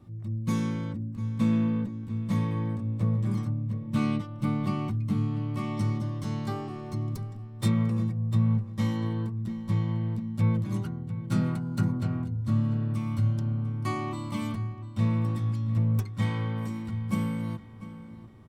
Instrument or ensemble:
acoustic guitar